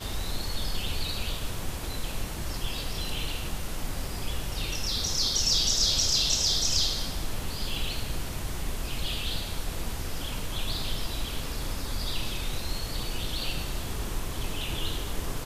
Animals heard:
Eastern Wood pewee, Ovenbird, Red-eyed Vireo